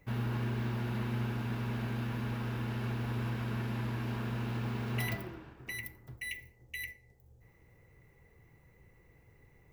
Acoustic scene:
kitchen